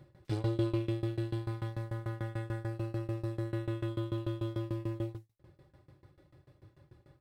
Wrapping paper center tube, blown perpendicular to true north at a 47 degree rising angle recorded direct to PC via cheap realistic dynamic mic with one eye closed at 71 degrees Fahrenheit.
cardboard, didj, doot, horn, trumpet, tube